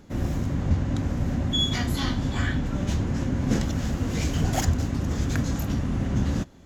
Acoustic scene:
bus